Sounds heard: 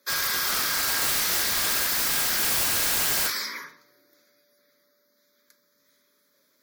bell ringing, vacuum cleaner